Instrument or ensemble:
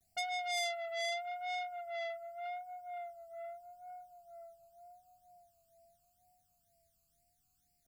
vibraphone